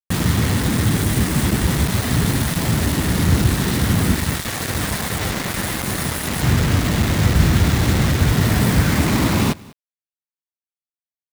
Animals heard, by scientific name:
Haemopsalta aktites